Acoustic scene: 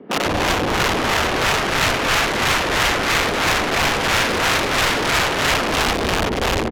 street